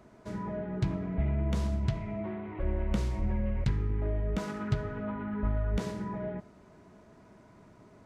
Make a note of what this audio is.
Echoes sample 5
soundtrack, sample, music